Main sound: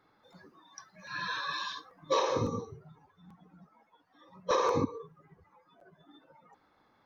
sigh